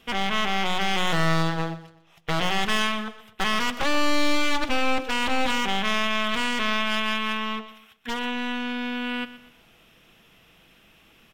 fiddling sop 1
my sax player friend played a few things for me and so i sampled parts of them (fairly long parts) to share.
used a sm57 about 3 inches away from the barrel
saxophone, soprano, fiddling